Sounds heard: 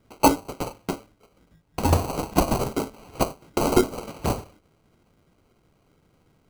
tools